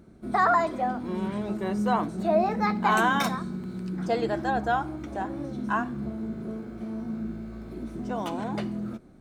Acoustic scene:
restaurant